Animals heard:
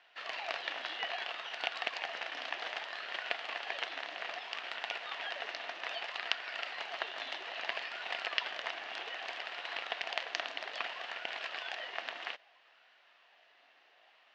Iiwi